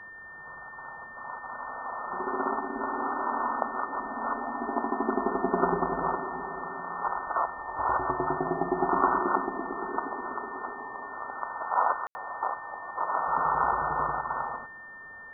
near monster
dark, growl, monster